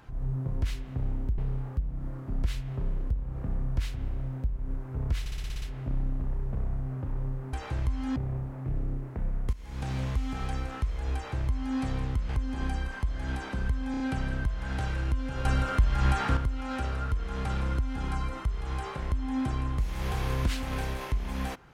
Cyberpunk retro crossover track part of a series of concept track series called "bad sector"